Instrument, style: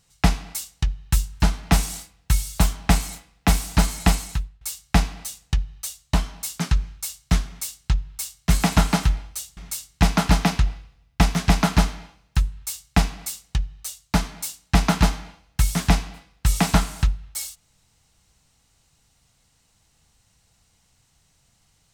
drum kit, rock